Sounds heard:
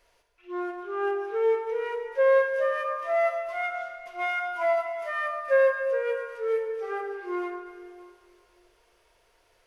wind instrument and woodwind instrument, musical instrument, music